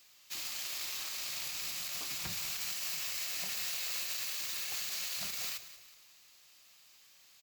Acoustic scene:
kitchen